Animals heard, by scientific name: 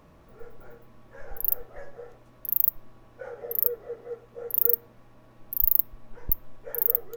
Ancistrura nigrovittata